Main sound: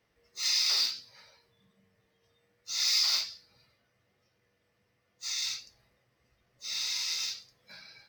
sniff